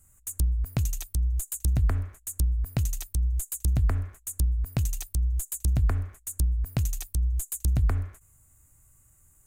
Loop created in NI Reaktor
glitch, loop, reaktor